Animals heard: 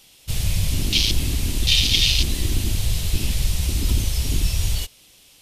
Hermit Warbler